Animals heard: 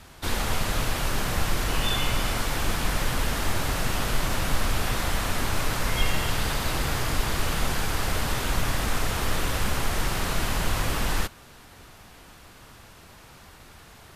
Dark-eyed Junco, Ovenbird, Wood Thrush